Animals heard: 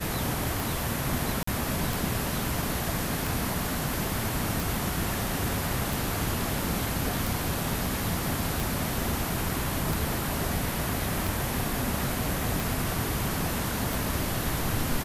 Gray-crowned Rosy-Finch